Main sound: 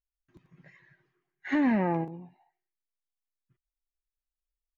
sigh